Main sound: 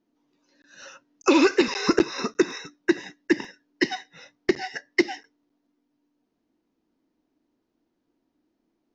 cough